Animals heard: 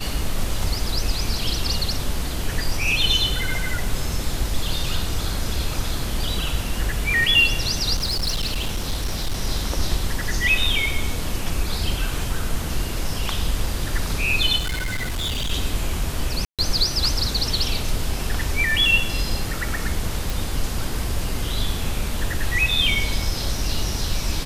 American Crow, Black-and-white Warbler, Chestnut-sided Warbler, Ovenbird, Red-eyed Vireo, Wood Thrush